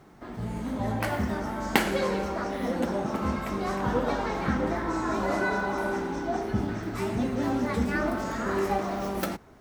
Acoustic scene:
cafe